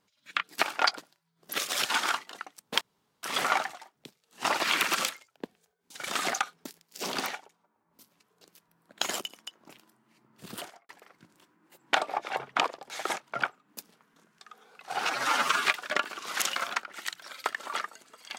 SFX wood stone floor scraping pile
SFX, wood, fall, pile, bunch, stone floor, drop, falling, hit, impact, scraping
pile, drop, hit, floor, falling, impact, stone, SFX, wood, bunch, scraping, fall